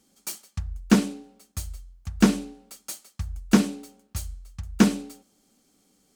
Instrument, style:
drum kit, rock